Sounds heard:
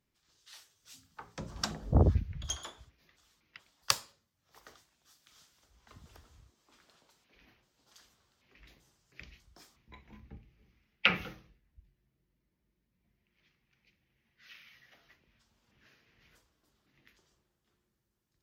door open close, footsteps, light switch, wardrobe drawer open close